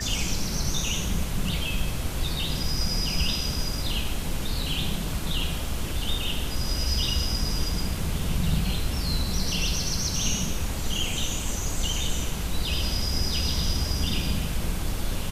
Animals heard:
Black-and-white Warbler, Black-throated Blue Warbler, Dark-eyed Junco, Red-eyed Vireo